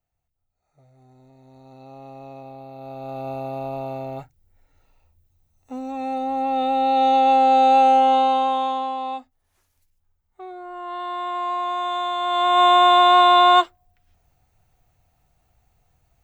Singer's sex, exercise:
male, long tones